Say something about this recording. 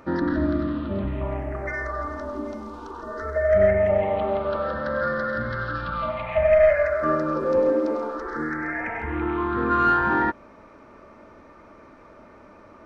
Piano Ambiance 10 [Bpm 90]
Ambiance, Ambience, Ambient, Atmosphere, Cinematic, Drums, Loop, Looping, Piano, Sound-Design, commercial